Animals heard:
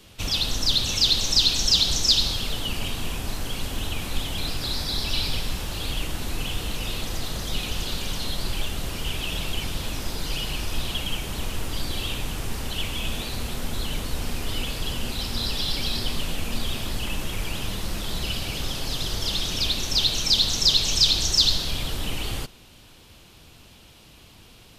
Mourning Warbler, Ovenbird, Red-eyed Vireo